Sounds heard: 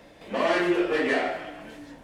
subway and metro and underground, rail transport, vehicle